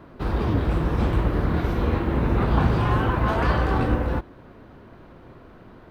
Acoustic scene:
residential area